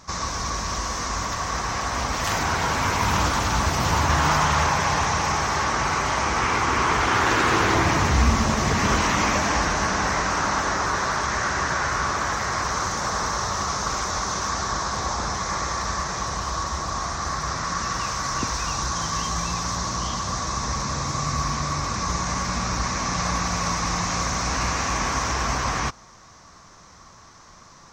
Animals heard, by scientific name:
Magicicada tredecim